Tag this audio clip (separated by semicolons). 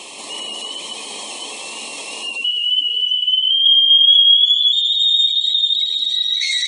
boil; boiling; hot; kettle; kitchen; making-coffee; pot; steam; stove; tea; teapot; water; whistle; whistling; whistling-teapot